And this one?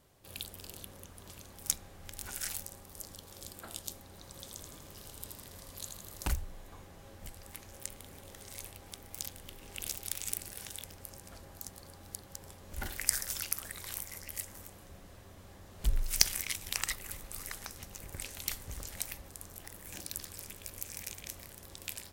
Slimy flesh
The sound of kneading a piece of raw meat in my hand. It was gross, but I like the results :)